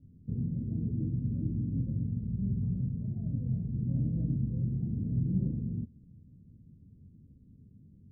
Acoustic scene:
cafe